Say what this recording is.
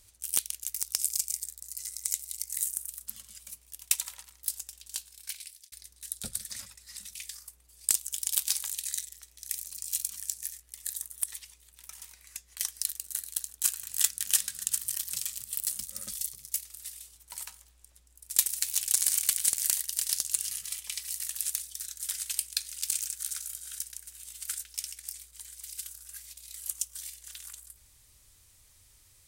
Crunching Leaves
Leaves being crunched but can sound like other things if needed
crackers, Crunching, Crunching-leaves, fall, Fire-crackers, Leaves, Outside